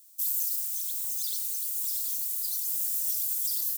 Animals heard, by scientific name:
Metaplastes ornatus